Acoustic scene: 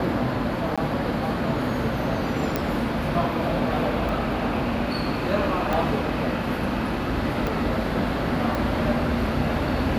subway station